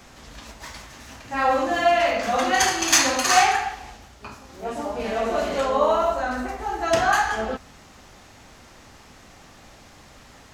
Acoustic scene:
crowded indoor